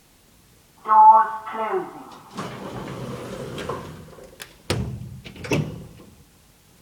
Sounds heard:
sliding door, door, domestic sounds and home sounds